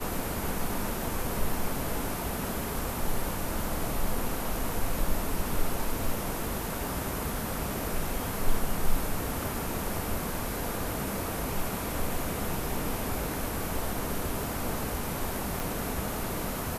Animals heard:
unidentified bird